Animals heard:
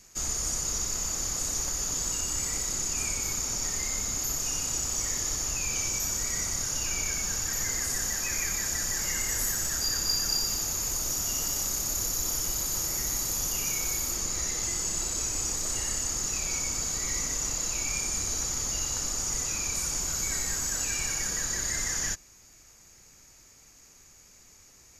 Buff-throated Woodcreeper, Hauxwell's Thrush, unidentified bird